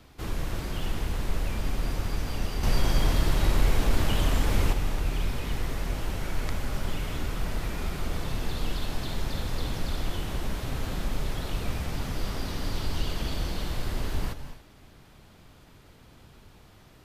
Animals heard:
Dark-eyed Junco, Hermit Thrush, Ovenbird, Red-eyed Vireo, Yellow-rumped Warbler